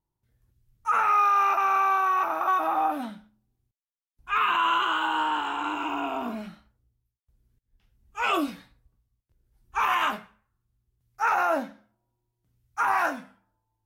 Male Screams [1]
A small compilation of myself screaming, and my first try at voice work!
loud, shout, fear, death, hurt, die, agony, yell, shouting, dying, painfull, human, male, vocal, pain, painful, screams, scream, voice, screaming, horror, yelling